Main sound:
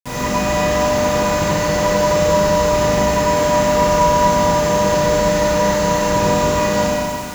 slide rail